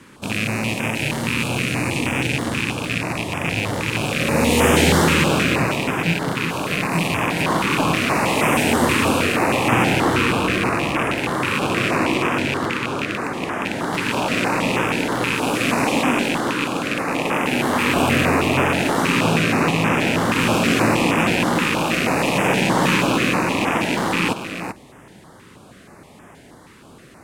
crossing cars drive past
crossing, cars drive past
Recording: Tascam HD-P2 and BEYERDYNAMIC MCE82;